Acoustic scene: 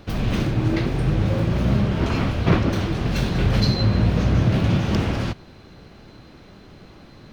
bus